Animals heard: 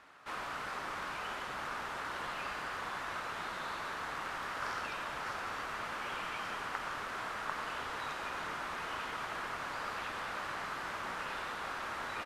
Red-eyed Vireo